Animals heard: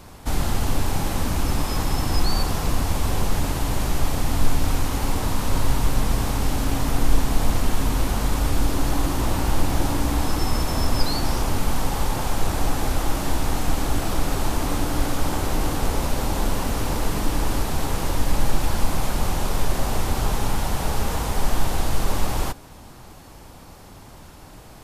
Black-throated Green Warbler, Golden-crowned Kinglet